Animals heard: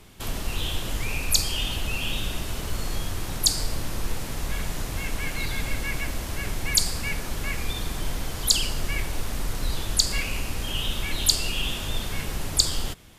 Eastern Chipmunk, Red-eyed Vireo, Scarlet Tanager, White-breasted Nuthatch